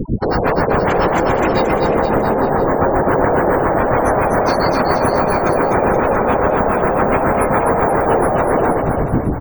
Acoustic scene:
bus